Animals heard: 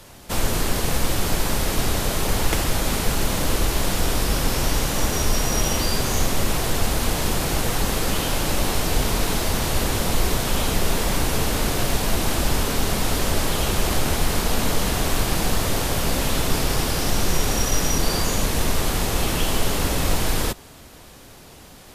Black-throated Green Warbler, Northern Parula, Red-eyed Vireo